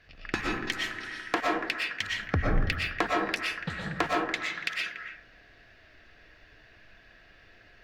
abstract-electrofunkbreakbeats 090bpm-remixdafunk
this pack contain some electrofunk breakbeats sequenced with various drum machines, further processing in editor, tempo (labeled with the file-name) range from 70 to 178 bpm, (acidized wave files)
abstract, beat, chill, club, dj, dontempo, downbeat, drum-machine, heavy, reverb, rhytyhm